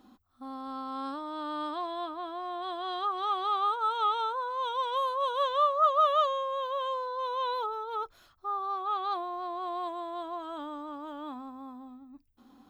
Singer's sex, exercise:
female, scales